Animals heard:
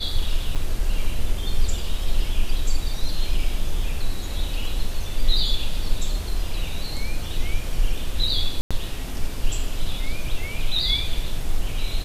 Blue-headed Vireo, Eastern Wood pewee, Red-eyed Vireo, Tufted Titmouse, Winter Wren